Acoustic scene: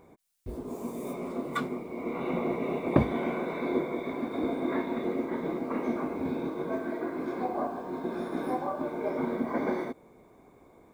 subway